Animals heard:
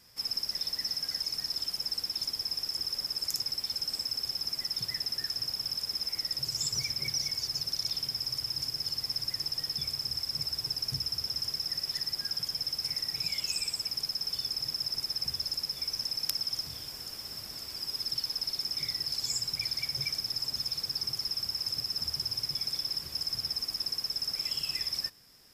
African Black-headed Oriole